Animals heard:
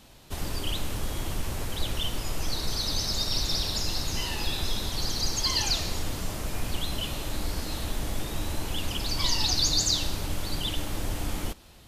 Chestnut-sided Warbler, Eastern Wood pewee, Indigo Bunting, Red-eyed Vireo, Yellow-bellied Sapsucker, Yellow-rumped Warbler